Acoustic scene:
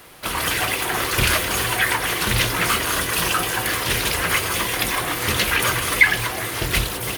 kitchen